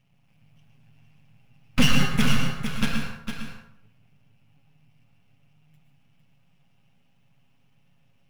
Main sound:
cough